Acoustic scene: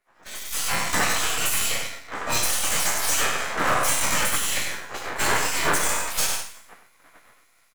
bus